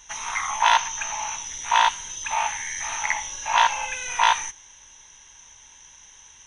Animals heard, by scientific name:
Physalaemus albonotatus, Pithecopus azureus, Scinax fuscovarius